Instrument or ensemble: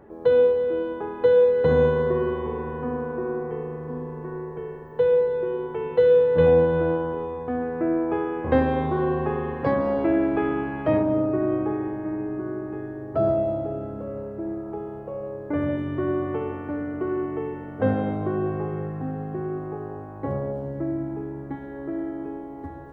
solo piano